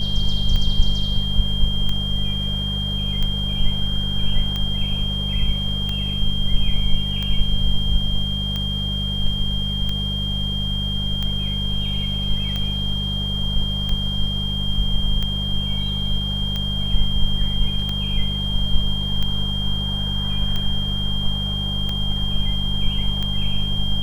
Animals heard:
American Robin, Ovenbird, Wood Thrush